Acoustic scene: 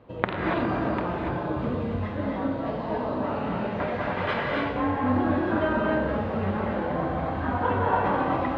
cafe